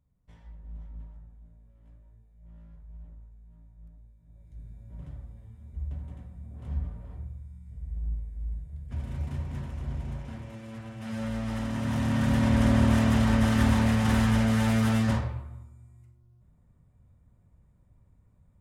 smooth torn variative - smooth torn variative
Electric shaver, metal bar, bass string and metal tank.